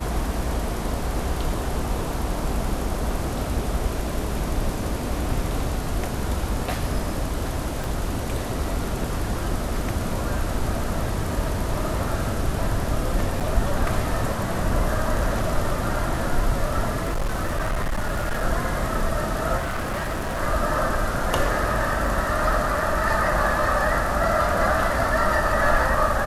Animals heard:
Canada Goose